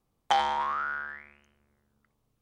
Jaw harp sound
Recorded using an SM58, Tascam US-1641 and Logic Pro